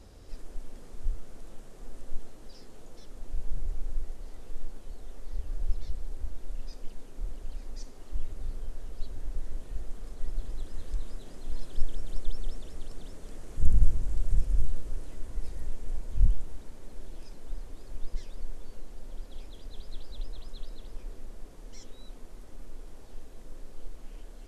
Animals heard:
Hawaii Amakihi, Warbling White-eye